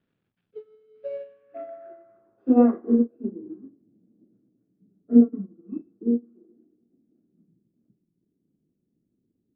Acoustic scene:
elevator